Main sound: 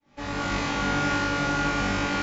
fan